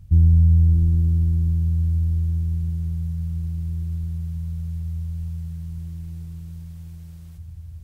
Tape Bass 8
Lo-fi tape samples at your disposal.